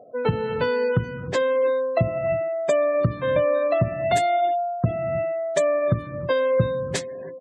Piano Keys x7
Me doing a loop with my right hand on the piano. contains chords and drums. ( can be used in conjunction with Piano Keys x1 x2 x3 x4 x5 x6)
*Nicholas The Octopus Camarena*
Nicholas "The Octopus" Camarena
keys, drums, sample, beat